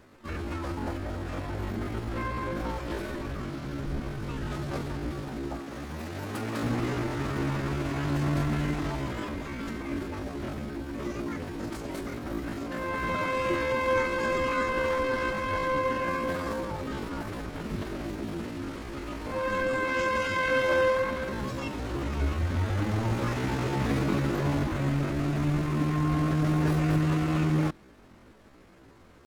Thailand passenger commuter train open air on board thai chatter walla start stop travelling various, facing door for balanced track movement and loud engine5
Thailand passenger commuter train open air on board thai chatter walla start stop travelling various, facing door for balanced track movement and loud engine
Thailand, chatter, passenger, onboard, walla, train, commuter